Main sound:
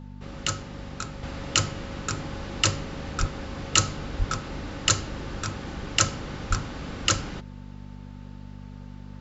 valve